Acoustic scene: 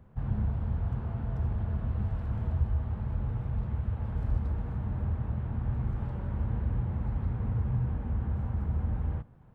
car